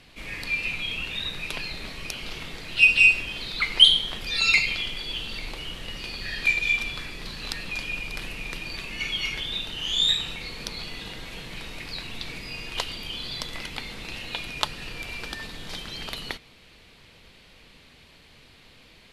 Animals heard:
Iiwi, Red-billed Leiothrix